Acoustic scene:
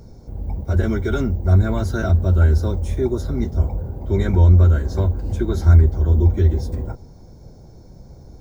car